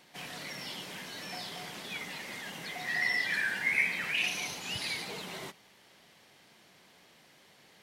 June night
Night bird trills.
birds, night